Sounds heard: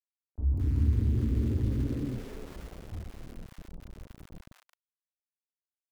breathing, respiratory sounds